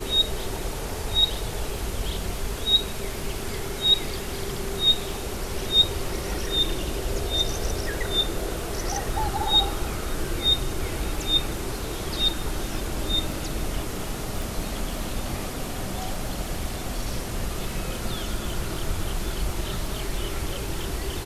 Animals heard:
Cardinal Woodpecker, Pygmy Batis